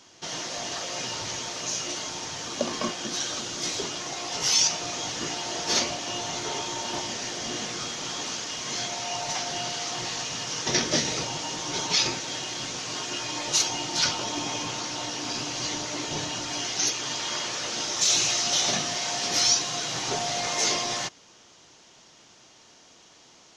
Liquid chlorine packaging plant - 2
Walking into a liquid chlorine packaging plant... not recorded with an optimum device
chlorine, packaging, factory, noise